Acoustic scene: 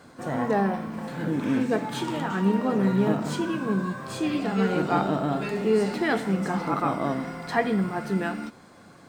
crowded indoor